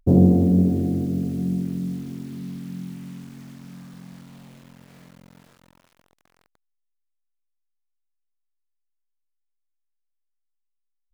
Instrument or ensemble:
timpani